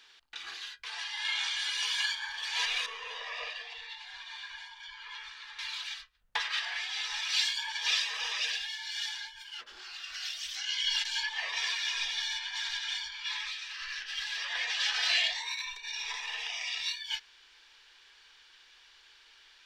Sink knife scrape
Ingredients:
1 inox kitchen sink
1 butter knife
2 homemade contact mics
1 Zoom H1 hand-held digital recorder
sticky tape
wire up the contact mics so that each connects to one side of the stereo channel. Plug them into the Zoom H1 input.
Use the sticky tape to attach the contact mics to the kitchn sink.
Switch the recorder on. Press "Record".
Scrape the kitchen sink gently with the knife in slow circular movements.